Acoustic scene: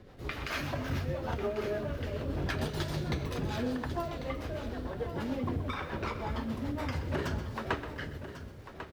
restaurant